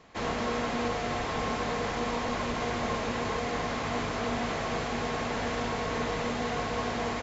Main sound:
fan